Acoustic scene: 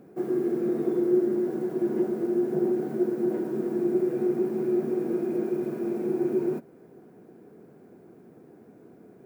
subway